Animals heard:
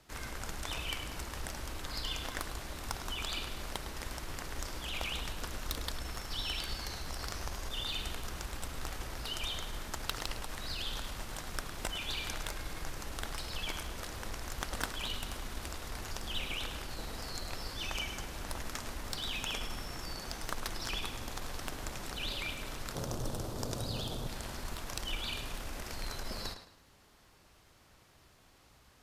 Black-throated Blue Warbler, Black-throated Green Warbler, Red-breasted Nuthatch, Red-eyed Vireo